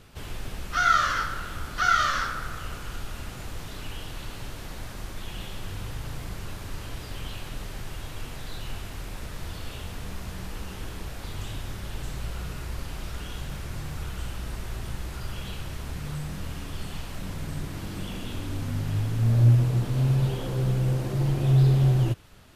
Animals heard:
American Crow, Red-eyed Vireo